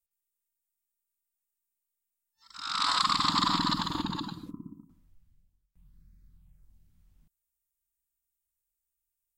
A scary large monster screech/growl for ambience.